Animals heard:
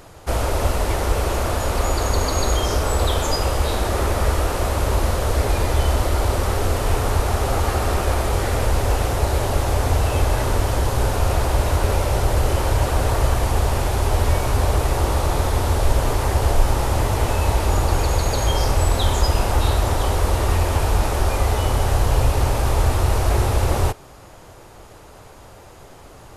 Song Sparrow, Wood Thrush